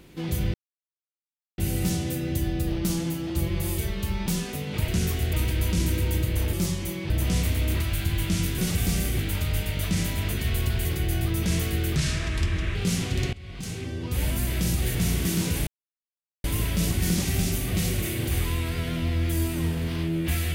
Test guitar solo. Bright noise as artifact of notebook mic input AGC (Automatic gain control) Made in the imposition of a previously recorded.
Recorded: 20-10-2013
Notebook: Aspire-5742G, Windows 7, asio4all driver, Sonar X2, noise gate and VOX plug-ins.
Guitar: Squier Stratocaster, South Korea, early 1990, with pickup Saymour Duncan at bridge position. Very very old strings. Guitar connected directly to notebook mic input.